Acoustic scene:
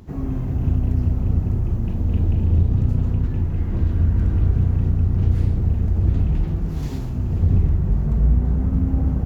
bus